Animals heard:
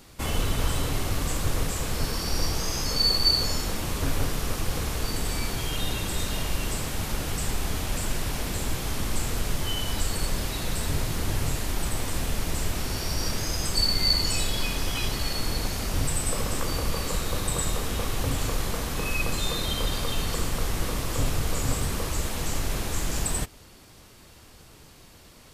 Black-throated Green Warbler, Eastern Chipmunk, Hermit Thrush, Winter Wren, Yellow-bellied Sapsucker